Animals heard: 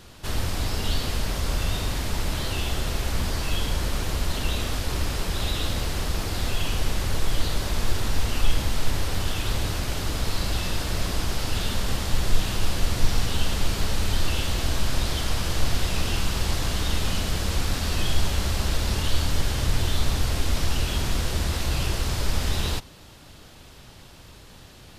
Red-eyed Vireo